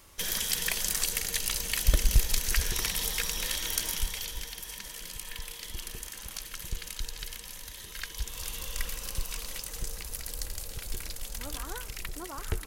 Al parc d' en fondo d' en peixo, de tots els sorolls hem decidit fer el de la font i l' aigua sortint a pressiò, ya que es un soroll bonic i relaxant.